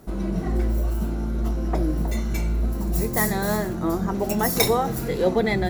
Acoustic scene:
restaurant